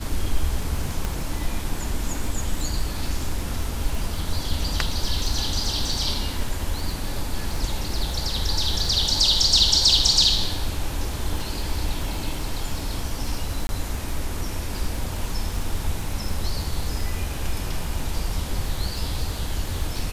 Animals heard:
Black-and-white Warbler, Black-throated Green Warbler, Eastern Phoebe, Ovenbird